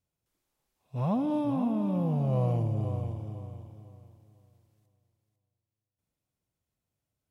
toilet moan